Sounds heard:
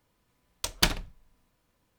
slam, door, domestic sounds and home sounds